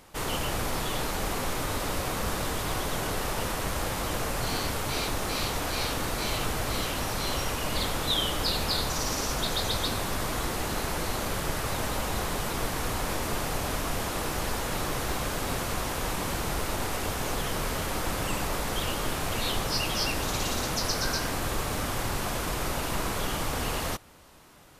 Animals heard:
Fox Sparrow, Mountain Quail, Steller's Jay, Western Tanager, Yellow-rumped Warbler